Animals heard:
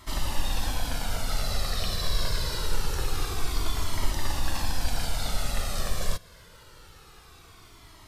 Pine Warbler